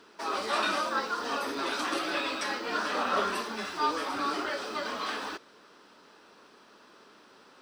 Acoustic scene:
restaurant